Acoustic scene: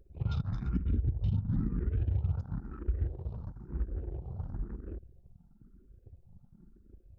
residential area